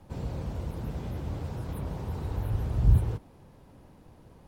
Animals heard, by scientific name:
Caedicia simplex